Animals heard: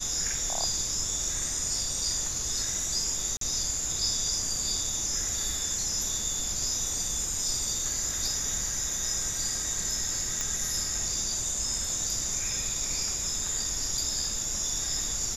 Black-fronted Nunbird